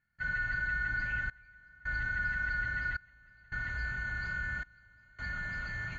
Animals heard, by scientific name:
Quesada gigas